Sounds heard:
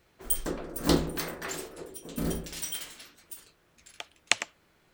door open close, footsteps, keychain